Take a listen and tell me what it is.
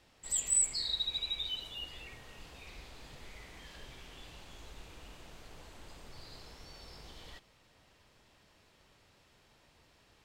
Forest [Chojnów Landscape Park, Poland, 2020-05-30] - recording of the forest soundscape with the singing birds.
Las [Chojnowski Park Krajobrazowy, Polska, 2020-05-30] - nagranie aury dźwiękowej lasu z śpiewem ptaków.
bird, birds, birdsong, field-recording, forest, nature, sound, spring